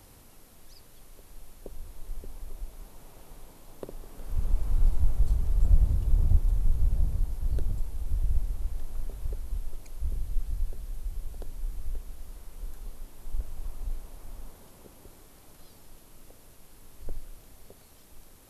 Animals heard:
Hawaii Amakihi